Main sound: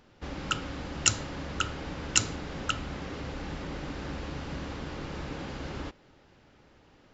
valve